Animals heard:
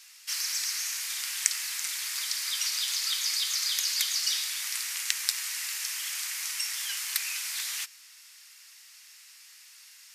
Black-throated Blue Warbler, Ovenbird, Rose-breasted Grosbeak